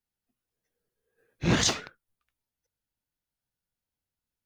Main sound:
sneeze